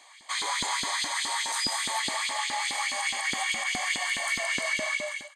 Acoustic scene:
subway